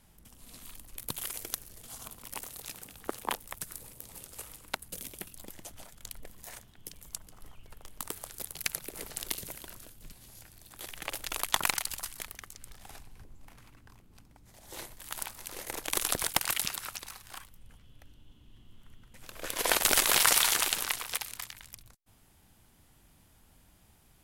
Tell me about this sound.
Rocks falling over rocks, over a steep hill, like a cliff
Small rocks tumbling down a steep hill. We got in the van and drove down a rural road. On the side of that road, we found land with its topsoil removed, stripped also of its plants, but there were lots of rocks and a small cliff where rocks could tumble down. The location where this audio was recorded in Arkansas is shown in a video of our family adventure.
cliff, dirt, land, rocks, sand